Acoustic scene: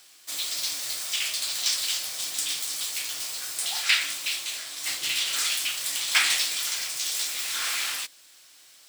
restroom